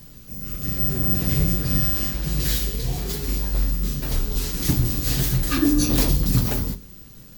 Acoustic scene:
elevator